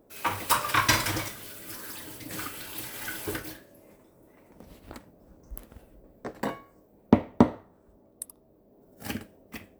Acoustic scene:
kitchen